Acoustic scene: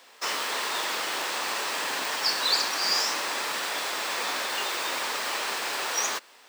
park